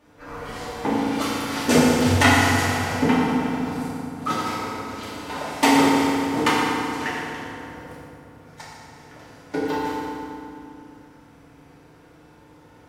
Auto Rickshaw - Getting In, Getting Out, Getting In
Bajaj Auto Rickshaw, Recorded on Tascam DR-100mk2, recorded by FVC students as a part of NID Sound Design workshop.
Autorickshaw, Ric, Rick, Auto, Richshaw, Tuk, India